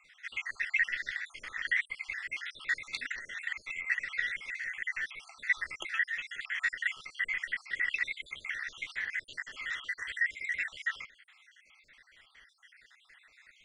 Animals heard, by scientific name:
Boana bischoffi, Leptodactylus latrans, Scinax perereca, Sphaenorhynchus surdus